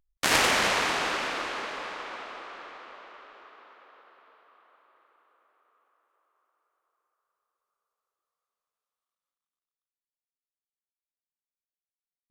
IR ST Cave 01
A digitally modelled impulse response of a location. I use these impulse responses for sound implementation in games, but some of these work great on musical sources as well.
acoustics, convolution, echo, impulse, IR, response, reverb, room, space